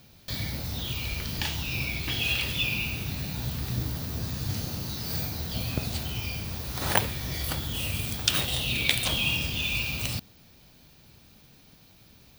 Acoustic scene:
park